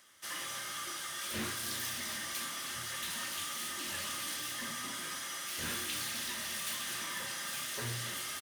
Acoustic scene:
restroom